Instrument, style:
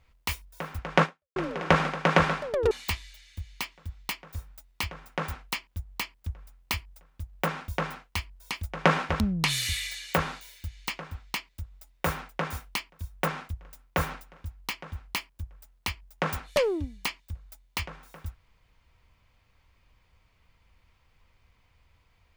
drum kit, reggae